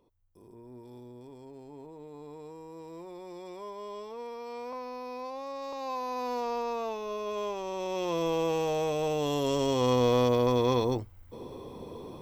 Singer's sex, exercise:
male, scales